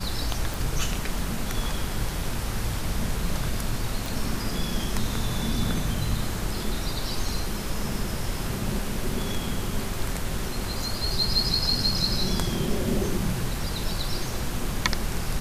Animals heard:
Blue Jay, Magnolia Warbler, Red Squirrel, Winter Wren, Yellow-rumped Warbler